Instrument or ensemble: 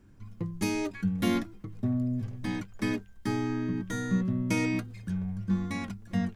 acoustic guitar